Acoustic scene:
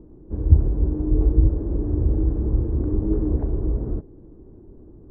residential area